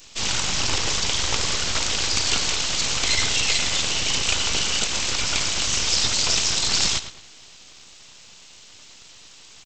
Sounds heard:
rain, water